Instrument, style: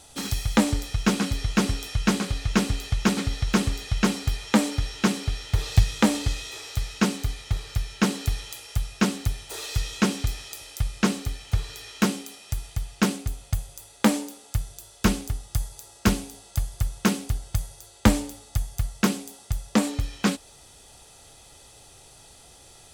drum kit, rock